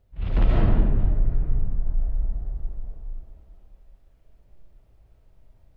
Cinematic Woosh SFX-014
Cinematic Woosh effect,is perfect for cinematic uses,video games.
Effects recorded from the field.
Recording gear-Zoom h6 and Microphone - RØDE NTG5
REAPER DAW - audio processing
sweep, stinger, hit, sound, riser, deep, trailer, logo, effect, tension, industrial, indent, reveal, swoosh, impact, boom, movement, sub, game, metal, gameplay, cinematic, thud, implosion, transition, video, explosion, bass